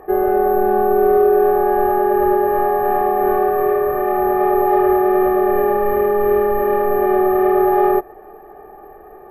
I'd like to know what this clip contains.
A sound made with serum